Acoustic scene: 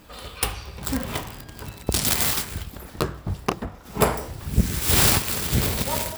elevator